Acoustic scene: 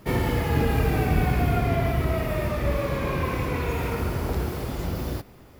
subway station